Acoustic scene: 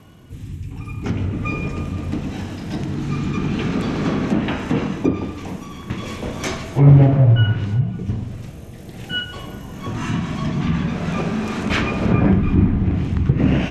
elevator